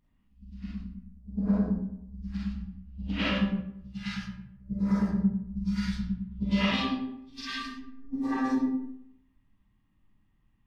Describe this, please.
A trance Fx.
Dance, Fx, Processed, Trance, Psytrance